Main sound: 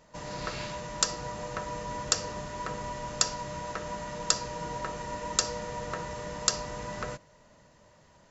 valve